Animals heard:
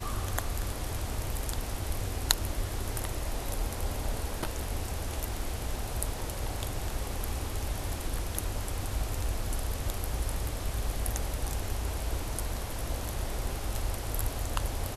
American Crow